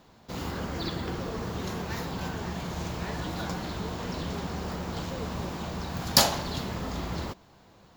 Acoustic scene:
residential area